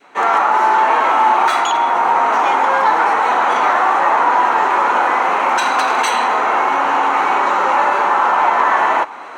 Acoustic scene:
cafe